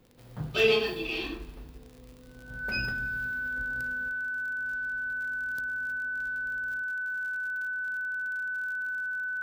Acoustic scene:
elevator